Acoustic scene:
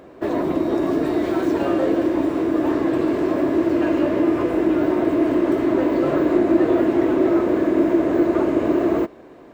subway station